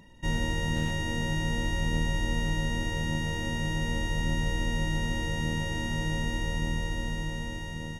PPG Digital Organ Leadpad E1
This sample is part of the "PPG
MULTISAMPLE 002 Digital Organ Leadpad" sample pack. It is an
experimental sound consiting of several layers, suitable for
experimental music. The first layer is at the start of the sound and is
a short harsh sound burst. This layer is followed by two other slowly
decaying panned layers, one low & the other higher in frequency. In
the sample pack there are 16 samples evenly spread across 5 octaves (C1
till C6). The note in the sample name (C, E or G#) does not indicate
the pitch of the sound but the key on my keyboard. The sound was
created on the PPG VSTi. After that normalising and fades where applied within Cubase SX.
digital, experimental, multisample, ppg